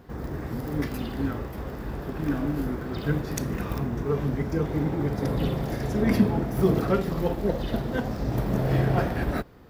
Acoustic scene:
residential area